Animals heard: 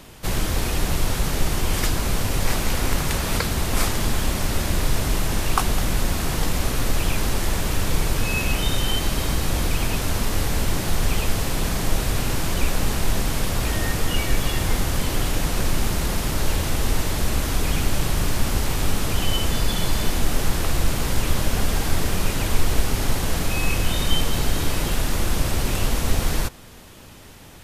Hermit Thrush